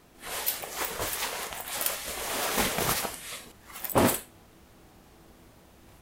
taking off a coat and tossing it on the ground
A sequence involving taking a coat and then lazily tossing it on the floor. Recorded with a ZOOM H2N.